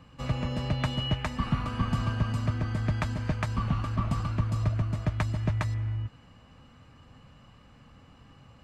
a loop (needs to be cut) or as is at 110 bpm
110bpm, distorted, drums, guitar, loop, strange